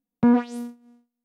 Transition sound from one screen or menu to another, could be used for game sounds.